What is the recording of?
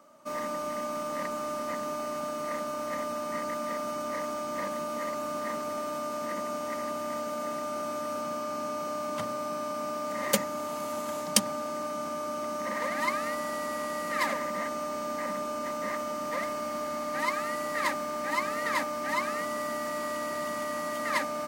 0108 DVW500 int jog-shuttle-stop
DVW500 jogging, shuttling tape, then stopping.
This sample is part of a set featuring the interior of a Sony DVW500 digital video tape recorder with a tape loaded and performing various playback operations.
Recorded with a pair of Soundman OKMII mics inserted into the unit via the cassette-slot.
sony, digital, technology, video, eject, electric, field-recording, vtr, dvw500, jog, cue, shuttle, mechanical, recorder, machine, player